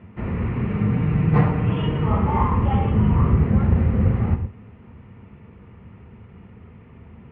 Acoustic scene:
subway station